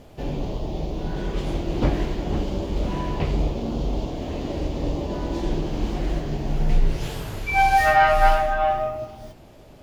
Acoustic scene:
elevator